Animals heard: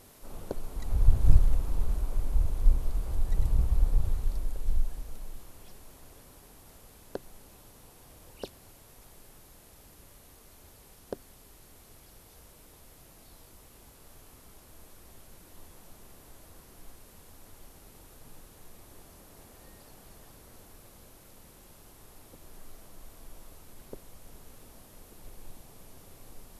Hawaii Amakihi, House Finch